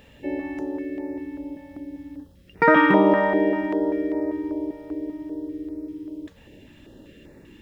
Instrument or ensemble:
electric guitar